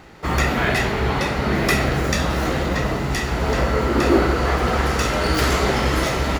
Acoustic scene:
crowded indoor